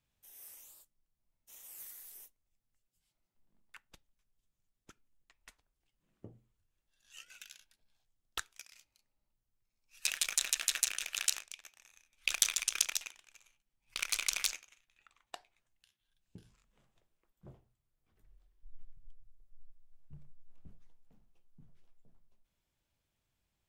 shaking a can of paint in spray, uncovering a cap, spraying.
Recorded with TLM103.
Hope it'll be usefull
aerosol, farba, graffiti, paint, spray, spraycan, spreyu, w